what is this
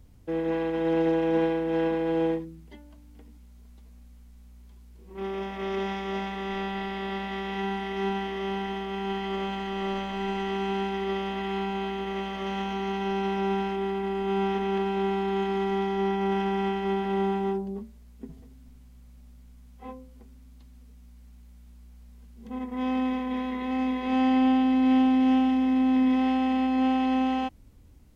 viola multisample 1 CEG 4 octaves no EQ
i am playing on a viola softly on C E and G across 4 octaves without applying EQ recorded with a dynamic microphone in my room with a computer using my hands to play the instrument
bow, strings, viola